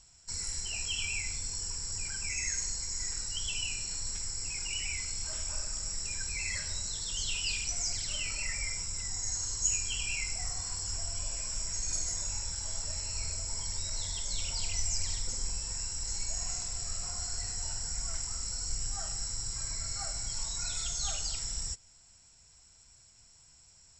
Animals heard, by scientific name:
Physalaemus cuvieri